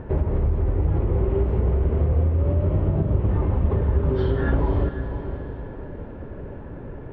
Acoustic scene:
bus